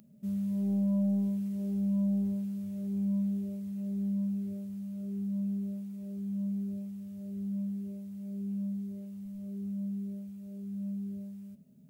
This sound was created using three Korg Monotrons (Original, Duo and Delay) with the help of a Behringer V-amp2 for FX and feedbacks. All the sounds were manipulated in real-time, no post-processing was done to the track. Ideal for sampling and create new SFX or for ambiances. The title correspond to the date when the experiment was done.
Ambiance, Ambience, Ambient, Atmosphere, Cinematic, Dark, Drone, Film, Free, Horror, Movie, Spooky, suspenseful